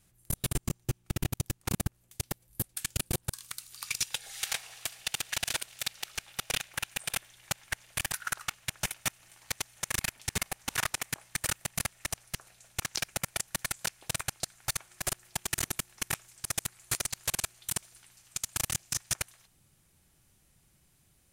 JK Het i Pen
A glitch rhythm sequence.
glitch, manipulation